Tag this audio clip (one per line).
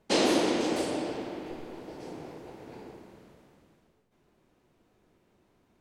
drum
field-recording
hit
industrial
metal
metallic
percussion
percussive
staub